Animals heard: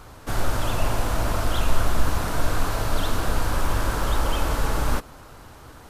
Red-eyed Vireo